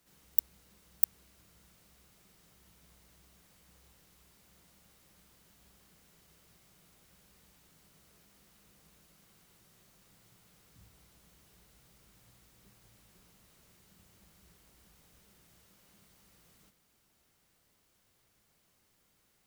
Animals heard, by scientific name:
Tylopsis lilifolia